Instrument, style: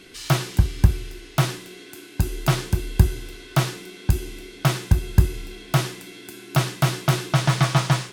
drum kit, rock